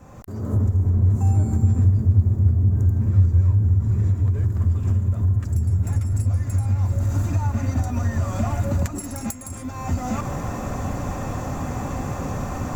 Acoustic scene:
car